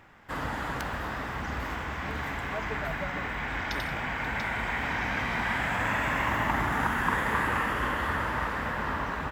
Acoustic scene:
residential area